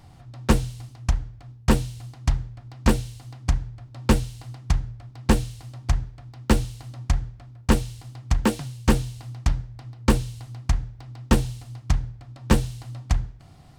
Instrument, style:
drum kit, rock